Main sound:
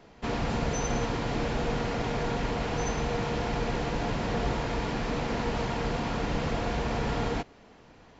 fan